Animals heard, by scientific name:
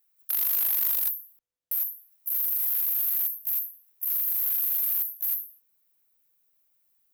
Tettigonia longispina